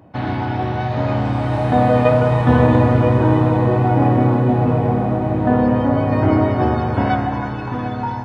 Haymaking on Jupiter
lyrics, melancholy, weird, romantic, astro, piano, sadness, music, stars, soundesign, effect, future, ambient, synth, cosmos, lyric, dream, space, fight, science, laser, retro, sci-fi, computing